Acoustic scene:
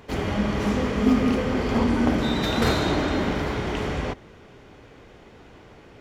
subway station